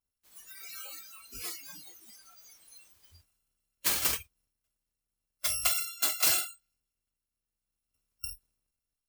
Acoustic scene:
kitchen